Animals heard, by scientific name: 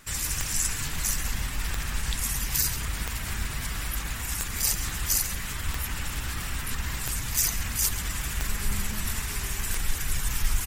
Chorthippus brunneus